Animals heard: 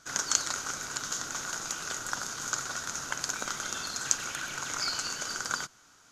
Apapane